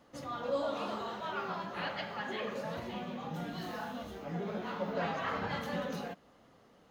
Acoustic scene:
crowded indoor